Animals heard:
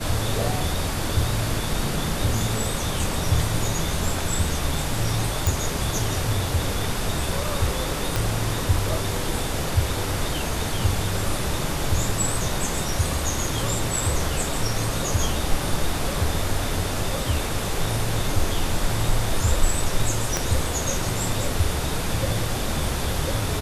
Chestnut-capped Brushfinch